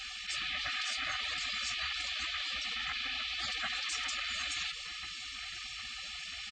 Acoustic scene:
car